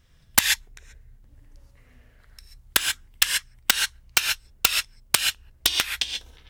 bottle cap
Som de tampinhas de garrafa batendo. Gravado em um microfone condensador de diafragma grande para a disciplina de Captação e Edição de Áudio do curso Rádio, TV e Internet, Universidade Anhembi Morumbi. São Paulo-SP. Brasil.